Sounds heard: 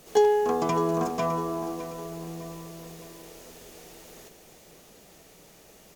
acoustic guitar, guitar, plucked string instrument, musical instrument, music